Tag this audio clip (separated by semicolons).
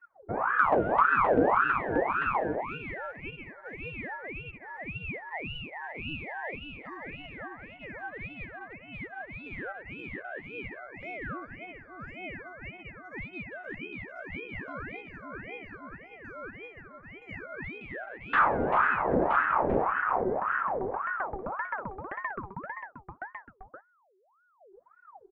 instrumental; loop